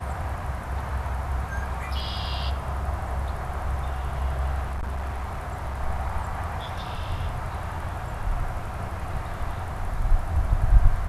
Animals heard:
Red-winged Blackbird